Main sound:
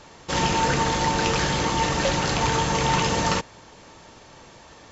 pump